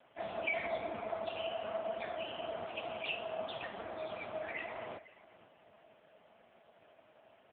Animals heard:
Gray Catbird, Ovenbird